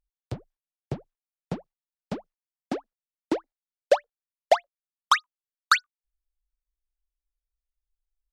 Synth Bubbles
Synthesized bubble sounds of ascending pitch, dry and rhythmically placed for easy chopping. Synth1 VST and compression / EQ used.
pop, bubbles